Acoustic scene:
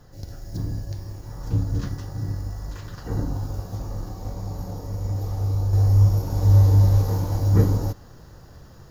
elevator